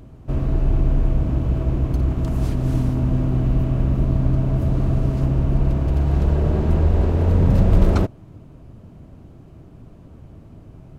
peugot 206 car interior changing gears inside tunnel
Recorded with a Sony PCM-D50 from the inside of a peugot 206 on a dry sunny day.
Driving through the Piet-hein tunnel in Amsterdam.
Changing gears and stuff.
changing, car, interior, 206, tunnel, inside, peugot, gears